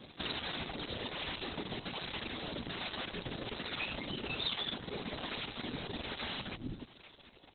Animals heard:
Swainson's Thrush